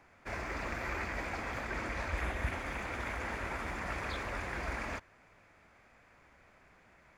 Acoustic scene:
park